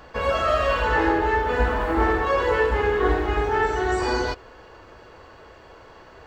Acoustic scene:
subway station